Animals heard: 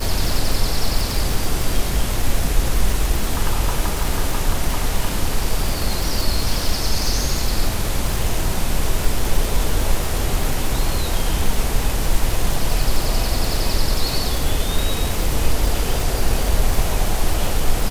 Black-throated Blue Warbler, Dark-eyed Junco, Eastern Wood pewee